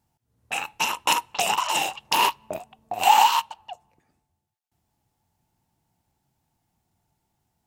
SZ Zombies 06
A real zombie moan. Recorded from a live zombie.
cough, groan, gurgle, moan, throat, vocal, voice, wheeze, zombie